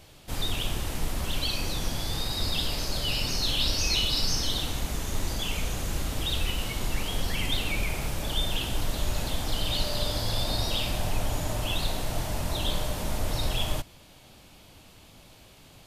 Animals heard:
Black-and-white Warbler, Common Yellowthroat, Eastern Wood pewee, Ovenbird, Pine Warbler, Red-eyed Vireo, Scarlet Tanager